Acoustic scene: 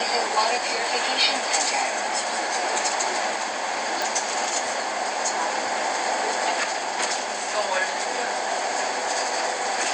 bus